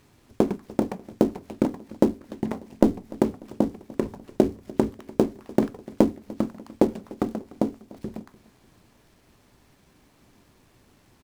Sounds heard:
walk and footsteps, run